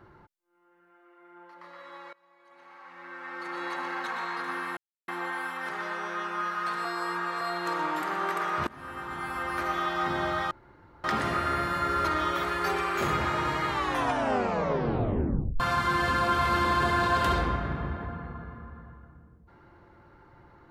Riser #42 - Medieval / Witcher
Historic, Cinematic, Medieval, Orchestral, Score, Historical, Melody, Choir, Hurdy-Gurdy, Percussion, Soundtrack, Balkan, Witcher, Battle, Balkan-Choir, Music, Trailer, Action, War-Drums, Movie, Game, Epic, Riser, Drums, Fantasy, Instrumental, HurdyGurdy, Film